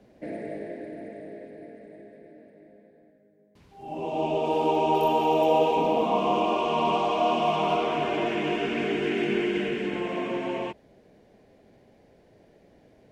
Recorded and edited my friend's wonderful choir.
•Credit as Patrick Corrà
•Buy me a coffee
angelic, cathedral, chant, church, epic, monk, sacred